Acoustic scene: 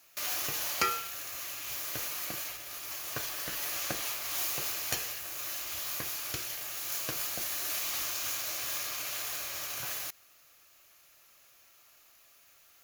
kitchen